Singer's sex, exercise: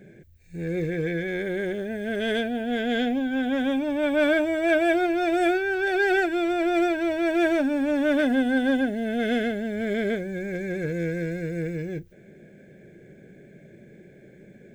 male, scales